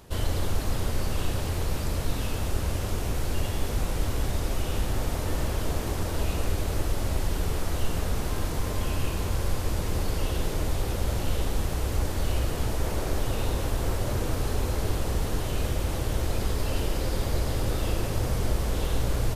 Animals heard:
Dark-eyed Junco, Ovenbird, Red-eyed Vireo